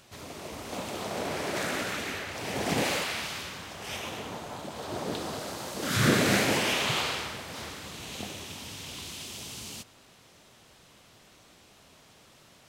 Ocean waves on small pebbles
Recorded near Saint Guirec (France) with a Sony PCM D-100.
beach, ocean, seaside, water, waves